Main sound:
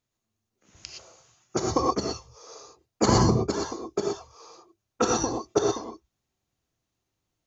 cough